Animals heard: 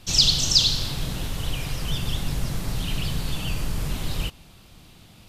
Chestnut-sided Warbler, Eastern Wood pewee, Ovenbird, Red-eyed Vireo